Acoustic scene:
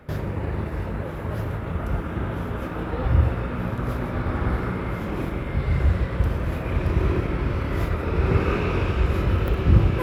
street